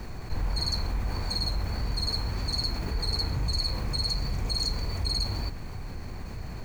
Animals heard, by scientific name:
Gryllus campestris